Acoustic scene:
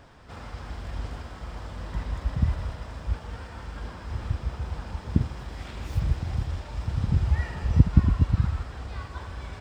residential area